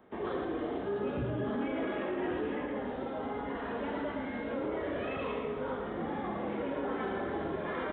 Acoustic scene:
crowded indoor